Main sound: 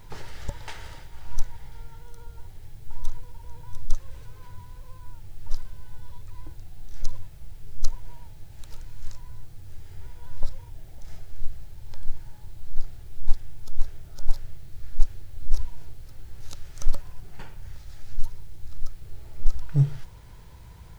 mosquito